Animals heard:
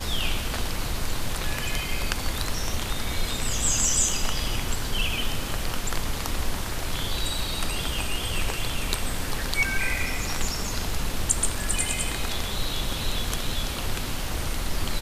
Bay-breasted Warbler, Black-throated Blue Warbler, Black-throated Green Warbler, Red-eyed Vireo, Unknown Mammal, Veery, Wood Thrush, Yellow-rumped Warbler